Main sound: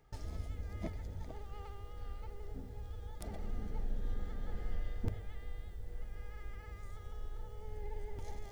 mosquito